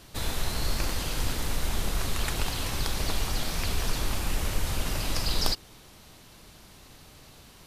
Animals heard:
Black-throated Blue Warbler, Ovenbird